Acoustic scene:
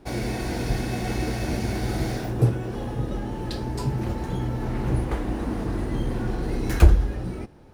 cafe